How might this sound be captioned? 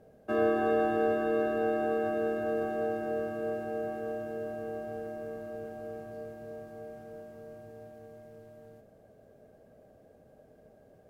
1 gustav becker westminster quarter
1920s Gustav Becker wall clock chiming the quarter hour.
Recorded with Rode NT2A microphone.